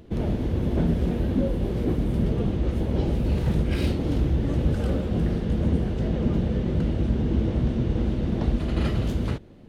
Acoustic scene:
subway